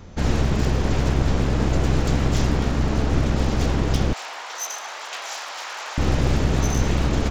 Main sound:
fan